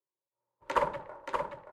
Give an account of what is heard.
door close
A simple home door closing, recorded from inside. Some might call this a slam.
close, closing, door, home, household, lock, shut, slam, slamming